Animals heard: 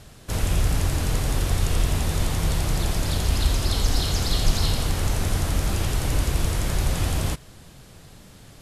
Ovenbird